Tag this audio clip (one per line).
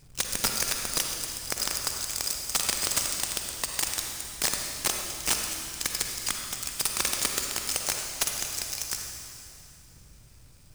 fx
gears
mechanical